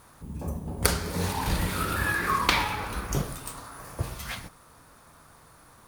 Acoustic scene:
elevator